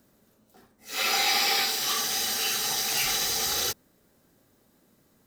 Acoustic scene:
restroom